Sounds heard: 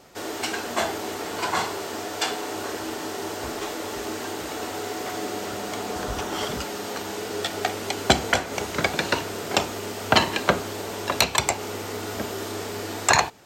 cutlery dishes, microwave, vacuum cleaner